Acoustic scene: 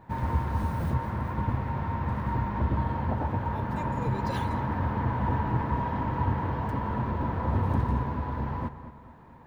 car